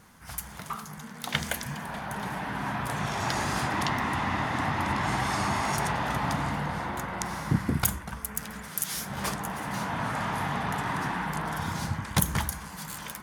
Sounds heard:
window open close